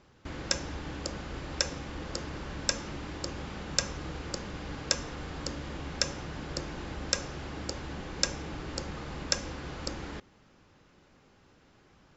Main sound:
valve